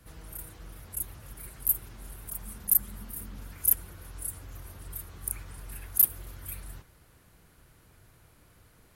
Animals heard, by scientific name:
Pholidoptera griseoaptera